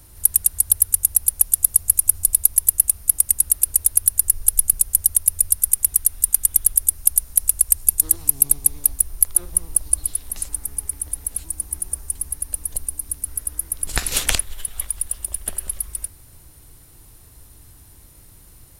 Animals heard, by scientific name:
Decticus albifrons